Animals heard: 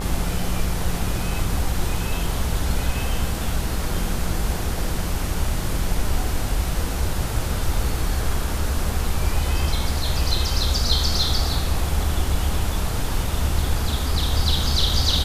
American Robin, Ovenbird, Red-breasted Nuthatch